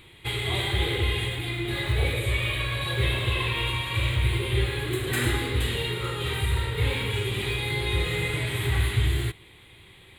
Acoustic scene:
crowded indoor